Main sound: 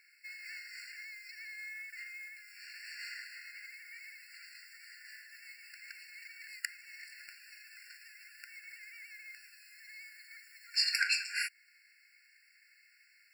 mosquito